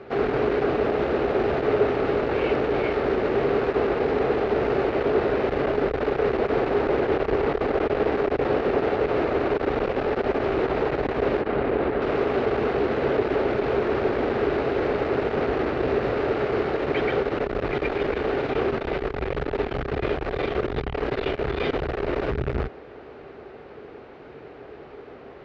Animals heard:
Steller's Jay